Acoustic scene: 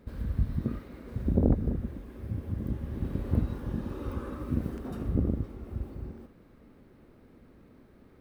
residential area